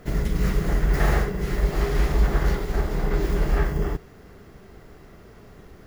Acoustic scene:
elevator